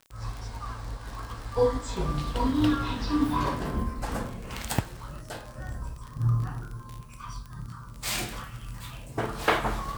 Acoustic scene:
elevator